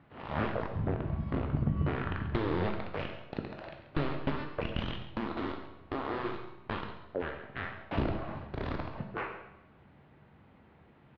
many farts
explosion, noise, flatulation, frogs, aliens, car, frog, poot, computer, fart, snore, race, beat, flatulence, laser, space, nascar, ship, gas